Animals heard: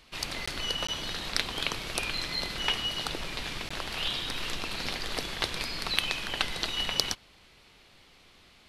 Iiwi